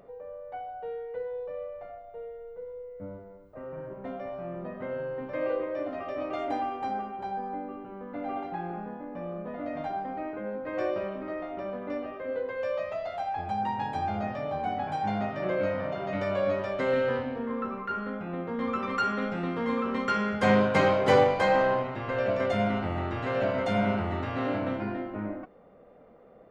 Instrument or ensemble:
solo piano